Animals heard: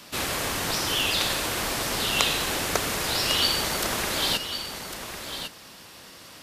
Red-eyed Vireo